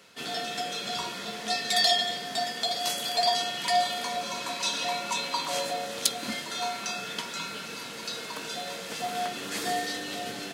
20110804 cow.bells.12
cow bells in mountain area. Recorded near Ermita de la Virgen de la Loma de Orio (Villoslada de Cameros, Spain). Shure WL183, Fel preamp, PCM M10 recorder.
ambiance, bell, cattle, cow, field-recording, nature, rioja, spain